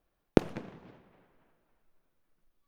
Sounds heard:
fireworks, explosion